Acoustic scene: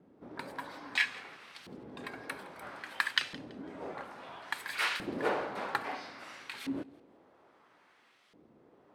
restaurant